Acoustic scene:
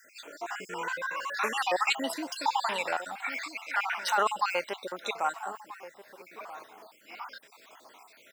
park